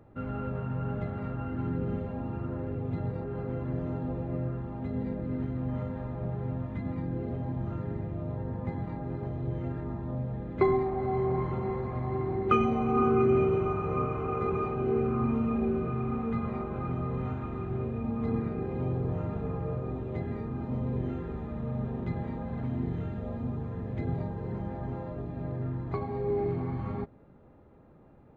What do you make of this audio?
Inspired by Erokia's tutorial here:
I did not use Paul's Extreme Sound Stretch, but rather took an original recording of a Glockenspiel (with a lot of reverb), and set the playback rate to around 20% its original value. This stretching was combined with use of the following plugins:
Valhalla Space Modulator
NI Phasis
TDR Nova GE
IM Wider
TAL Reverb 4
Soundspot Velo2 Limiter
ambience, ambient, atmosphere, dark, deep, drone, effect, electronic, experimental, fx, pad, processed, sci-fi, sound-design, soundscape, texture